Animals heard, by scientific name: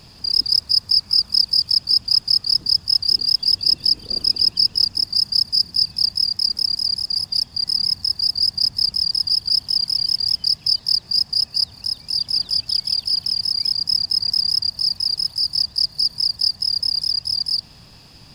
Gryllus campestris